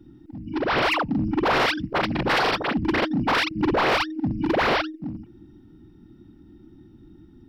Create a new audio track.
Generate > 3 Tones with parameters :
Sawtooth, 493Hz, amplitude : 1, 1s
Sawtooth, 440Hz, amplitude : 1, 1s
Sawtooth, 293Hz, amplitude : 1, 1s
The length of the audio track is now 3secondes.
Apply a Phaser effect with parameters :
Stages : 2, LFO (Hz):0.4, LFO (Deg):0,Depth:100,Feedback:0%
From 0.00s to 0.50s of the track, apply Fade In effect.
From 2.50s to the end of the track, apply Fade Out effect.
Use "Change Tempo" on the track : set Length -> To : 5s
From 1.50s 3.50s of the track, apply a Phaser effect with parameters :
Stages : 24, LFO (Hz):0.1, LFO (Deg):50,Depth:180,Feedback:80%
Normalize.
Sawtooth, Audacity, Effect, SwapGun, Phaser